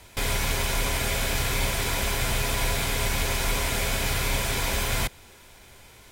Created using spectral freezing max patch. Some may have pops and clicks or audible looping but shouldn't be hard to fix.
Soundscape, Atmospheric, Sound-Effect, Perpetual, Freeze, Everlasting, Still, Background